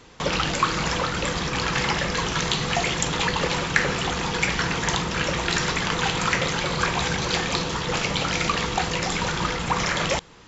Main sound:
pump